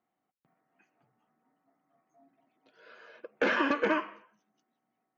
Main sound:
cough